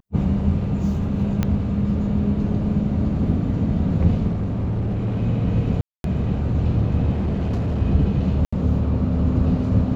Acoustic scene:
bus